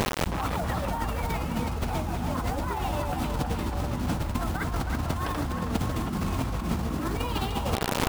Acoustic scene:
park